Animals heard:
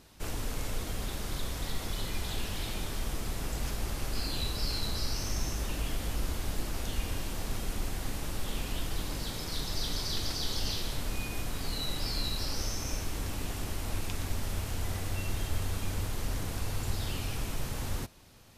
Black-throated Blue Warbler, Hermit Thrush, Ovenbird, Red-eyed Vireo